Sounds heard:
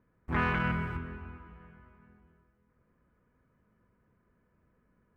guitar, plucked string instrument, musical instrument, music